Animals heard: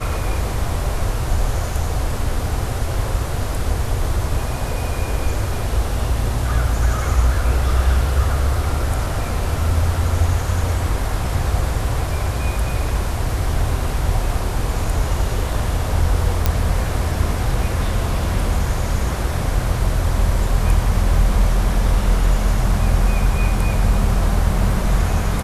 Black-capped Chickadee, Tufted Titmouse